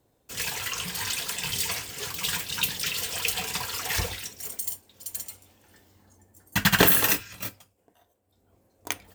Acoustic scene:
kitchen